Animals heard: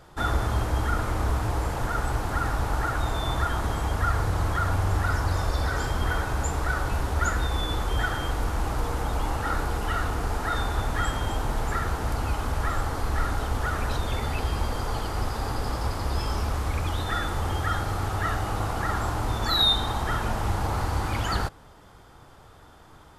American Crow, Black-capped Chickadee, Brown-headed Cowbird